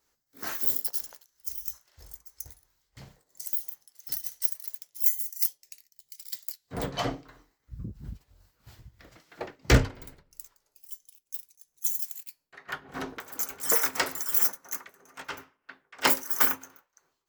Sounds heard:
door open close, footsteps, keychain